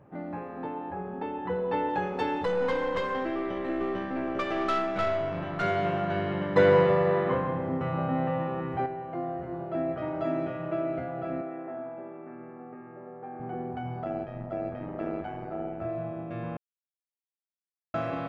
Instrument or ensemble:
solo piano